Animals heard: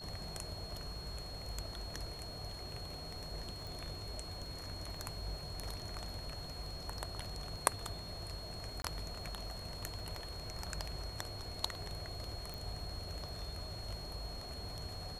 Black-capped Chickadee